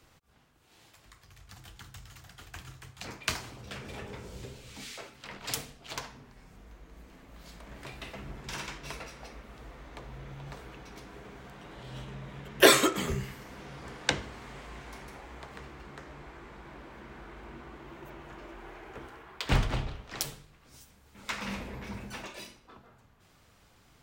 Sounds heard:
keyboard typing, window open close